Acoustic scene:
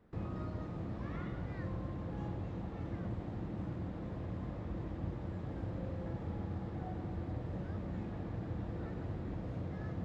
park